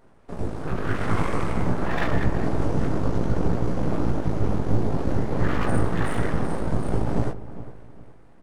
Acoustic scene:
elevator